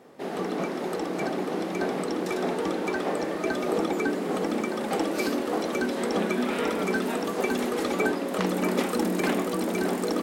Mixture of a recording at a train station (Utrecht Centraal Station, The Netherlands) and the playing of a kalimba. Recorded with a ZoomH1.